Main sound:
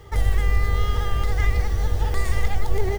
mosquito